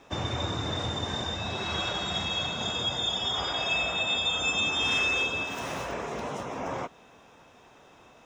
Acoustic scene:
subway station